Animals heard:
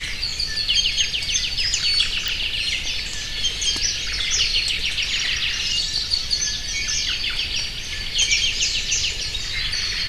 Apapane, Iiwi, Omao, Warbling White-eye